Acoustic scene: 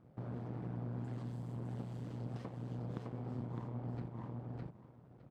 elevator